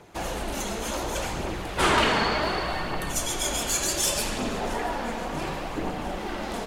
In the Art Space in the Blue Square. People in the background. People cleaning the floor.
20120517